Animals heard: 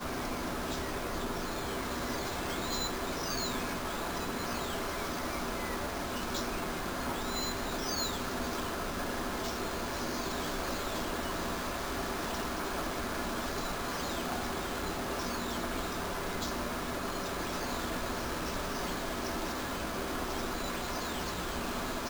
Rufous-collared Sparrow, Yellow-faced Grassquit